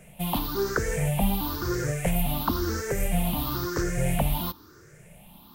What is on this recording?
loop1 for song
long loop i mad in fl studio
fl, loops, studio, techno